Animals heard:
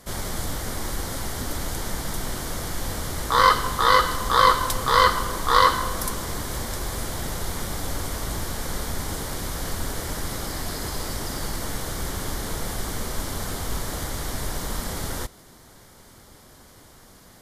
Common Raven, Orange-crowned Warbler